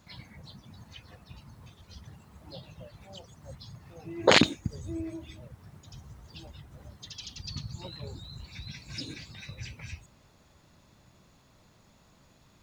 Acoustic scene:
park